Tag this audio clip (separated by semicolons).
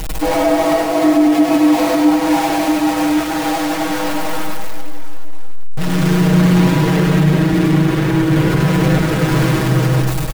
Alien; Distant; Effect; Machines; Mass; Reapers; War